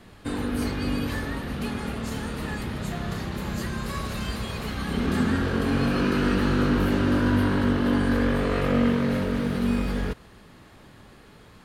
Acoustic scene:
street